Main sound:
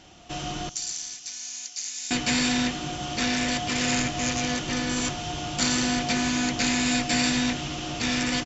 slide rail